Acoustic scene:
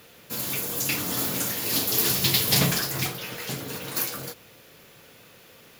restroom